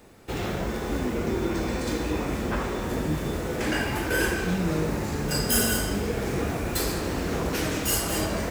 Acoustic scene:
crowded indoor